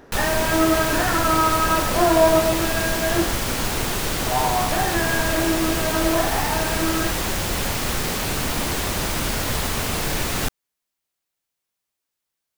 Street Ambience muezzin
Recorded in Agadir (Morocco) with a Zoom H1.
Agadir, ambience, Arabic, Morocco, muezzin, prayer, street